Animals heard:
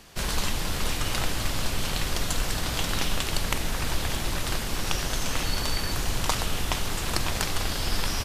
Black-throated Green Warbler